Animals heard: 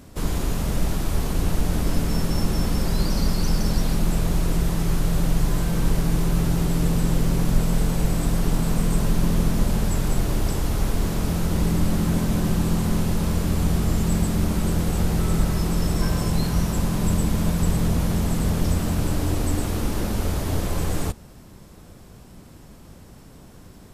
Black-throated Green Warbler, Golden-crowned Kinglet, Yellow-rumped Warbler